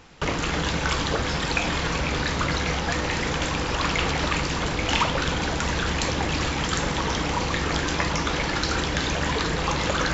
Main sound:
pump